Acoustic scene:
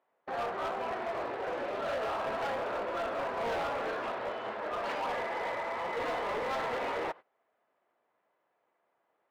cafe